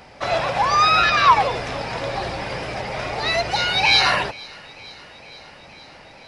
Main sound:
truck